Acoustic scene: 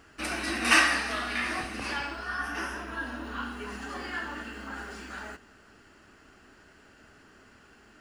crowded indoor